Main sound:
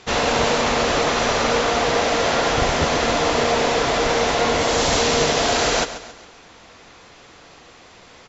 fan